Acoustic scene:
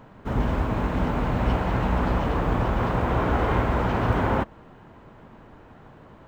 residential area